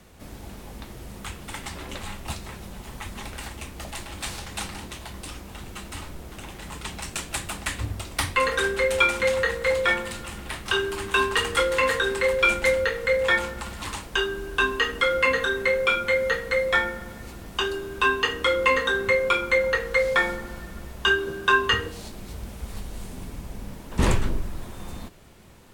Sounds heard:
keyboard typing, phone ringing